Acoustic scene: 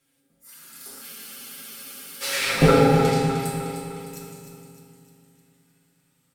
restroom